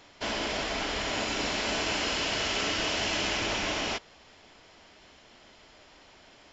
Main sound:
fan